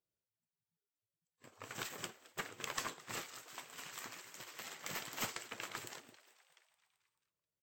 Leafing through papers and magazines quickly as if searching form something. Multiple options of varying lengths.
Magazine, foley